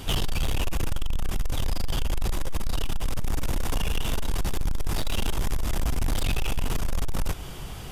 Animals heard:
Red-eyed Vireo, Scarlet Tanager